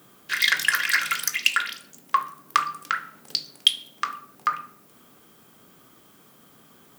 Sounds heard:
raindrop, drip, rain, water, liquid